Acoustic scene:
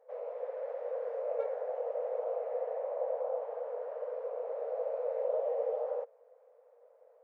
street